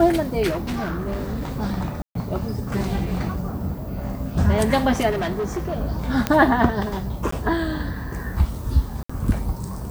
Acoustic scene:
residential area